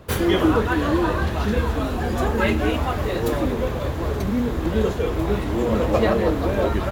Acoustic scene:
restaurant